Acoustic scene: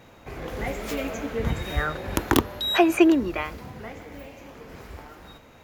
subway station